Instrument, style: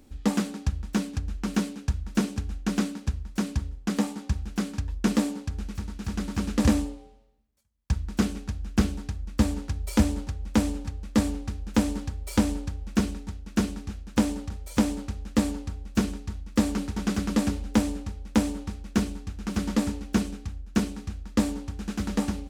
drum kit, rock